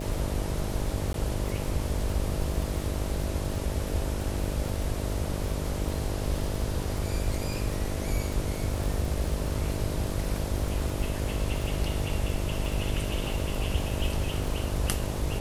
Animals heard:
Great Crested Flycatcher